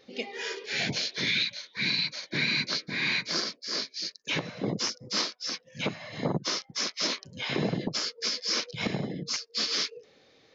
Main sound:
sniff